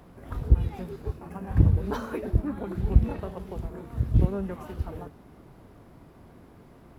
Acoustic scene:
park